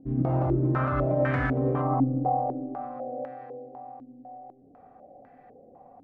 When you repeat the sound again and again it will be a good ( but not fantastic :D ) sound for a start (Example :a racestart ,a Countdown ). :D
GetReady, Song, Music, Sound, Selfmade